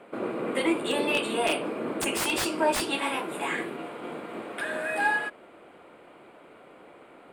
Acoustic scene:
subway